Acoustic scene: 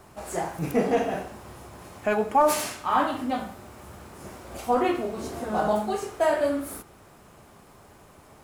crowded indoor